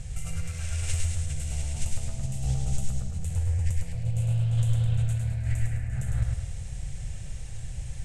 Game loop for RPG game music (long loop). Create use Garageband and World Music and Remix Tools Jam Pack. 2013.01.15 07:17